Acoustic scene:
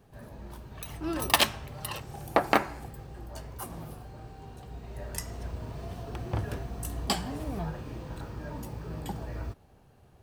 restaurant